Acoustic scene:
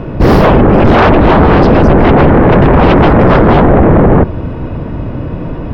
car